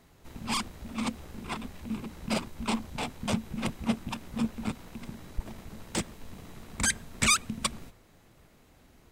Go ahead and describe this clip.
A squeaking noise made by unscrewing a cap off of a microphone
squeaking, squeak, sound, squeek, twisting, rrt, annoying, screwing